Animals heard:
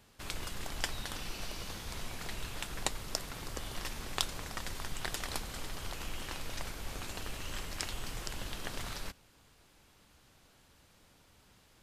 Black-throated Blue Warbler, Blackburnian Warbler